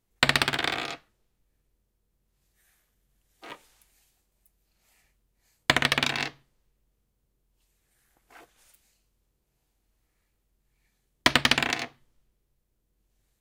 Rolling Single and Dual 20-Sided Dice
Rolling a single twenty-sided plastic die on a wooden desk, followed by two dice being shaken and rolled together on the same desk. Recorded with a Zoom h6.
20-sided, Dice, Polyhedral, d20, die, roll, rolling